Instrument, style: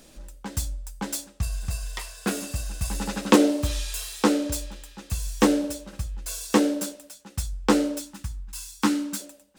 drum kit, soul